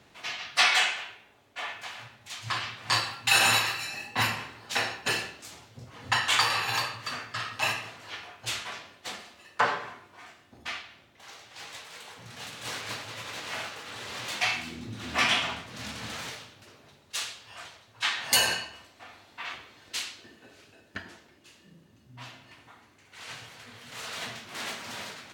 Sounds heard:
cutlery dishes